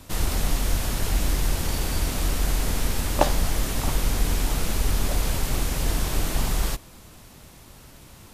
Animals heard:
Black-throated Green Warbler